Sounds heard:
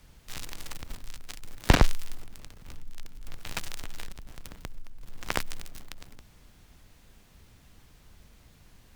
crackle